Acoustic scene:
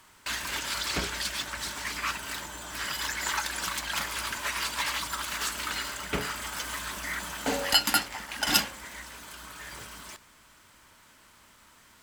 kitchen